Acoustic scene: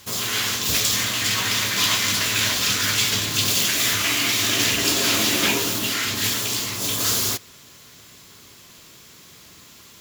restroom